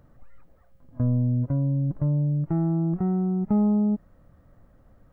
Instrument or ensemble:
electric guitar